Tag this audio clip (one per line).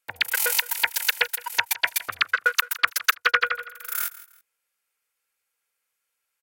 loop
drumloop
beat
dance
electro
electronic
rhythmic
granular
120BPM